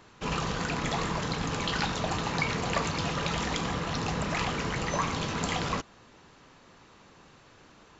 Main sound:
pump